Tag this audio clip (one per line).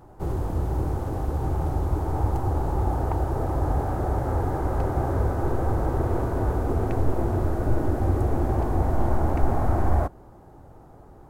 aires
birds
buenos
city
pantano